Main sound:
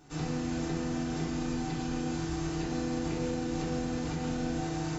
slide rail